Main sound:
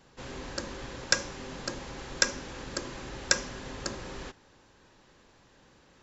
valve